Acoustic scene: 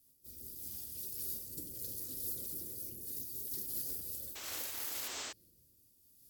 kitchen